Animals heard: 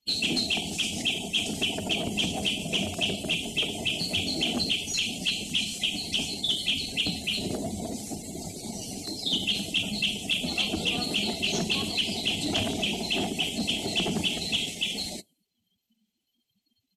Gray Apalis